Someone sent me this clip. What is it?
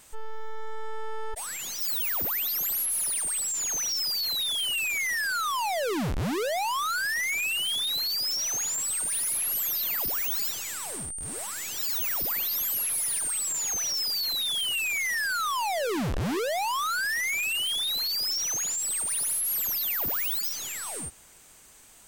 This wawe form appear in my studio naturally.
Is not from the space o short wawe .
HETERODYNE, MIXING, NATURAL, OSCILATION, WAWES